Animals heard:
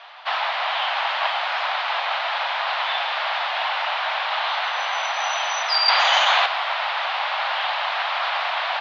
Black-throated Green Warbler, Red-eyed Vireo